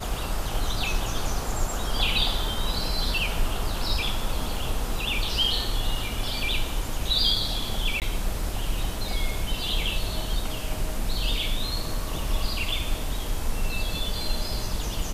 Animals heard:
Blackburnian Warbler, Eastern Wood pewee, Hermit Thrush, Red-eyed Vireo